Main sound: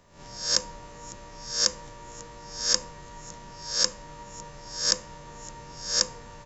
valve